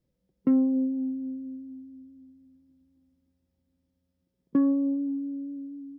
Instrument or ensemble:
electric guitar